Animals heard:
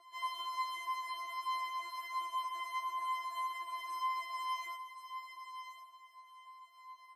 Black-throated Green Warbler, Dark-eyed Junco, Ovenbird